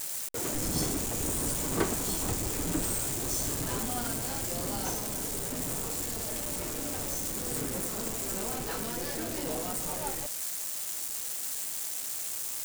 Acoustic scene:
crowded indoor